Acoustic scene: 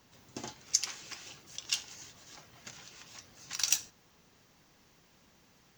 kitchen